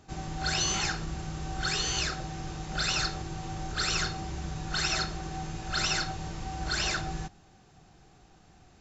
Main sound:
slide rail